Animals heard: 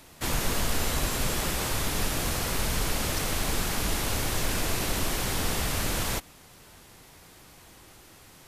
Golden-crowned Kinglet, Mountain Chickadee